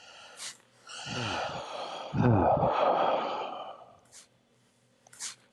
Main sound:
sigh